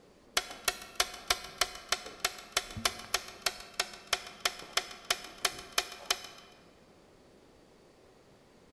Mysounds HCP Maël plush
This is one of the sounds producted by our class with objects of everyday life.
France, Mysounds, Pac, Theciyrings